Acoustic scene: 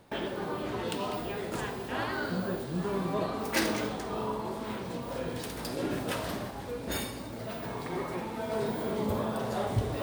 cafe